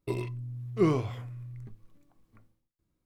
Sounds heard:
burping and eructation